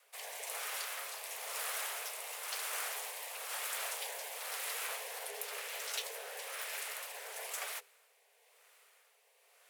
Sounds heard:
rain, water